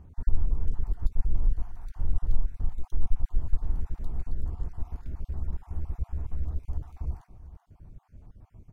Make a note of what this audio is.
reel to reel tape machine start stop rewind spinout flappy smaller reel
reel, start, rewind, spinout, stop, flappy